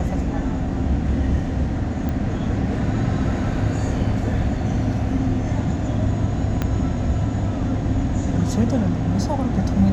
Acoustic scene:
bus